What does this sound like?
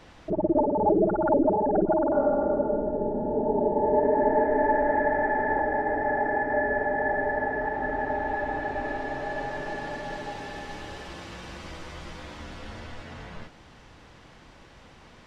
Alien Message and Arrival
A composed sound effect of an Alien Message and Space Ship Arrival. Possibly better suited for some sort of space amphibian? The last few seconds of the sound clip might also be well suited for horror-suspense strings.
sci-fi, spaceship, alien, space